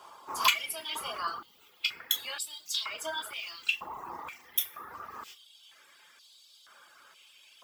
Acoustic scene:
car